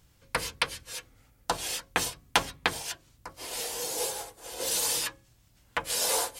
Chalk writing blackboard CsG
blackboard, writing